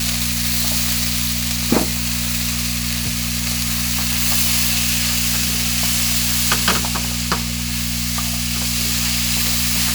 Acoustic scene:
kitchen